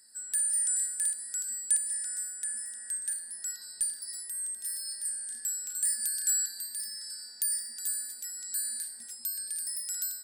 I recorded this sounds by a Sound Blaster Live! I used my Philips SBC 3050 condenser electret microphone. Before uploading, in 2015, I applied a little noise reduction in Audacity software.
wind-chimes, chime, bells, windchimes, chimes, jingle, metallic